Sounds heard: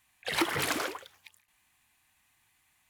splash and splatter, liquid